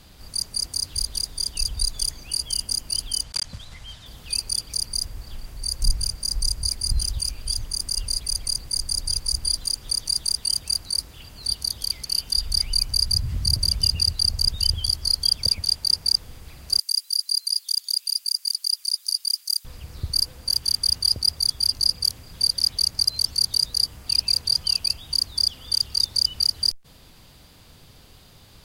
grillon-drome-mai-2008
some "grillons" as we call them in france, recorded in may 2008. the delicious sound of spring in provence.
field, fieldrecording, france, grillons, outdoor, provence, recordings